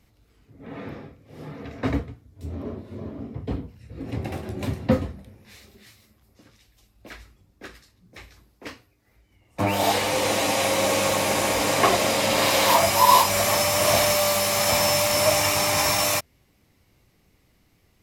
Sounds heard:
footsteps, vacuum cleaner, wardrobe drawer open close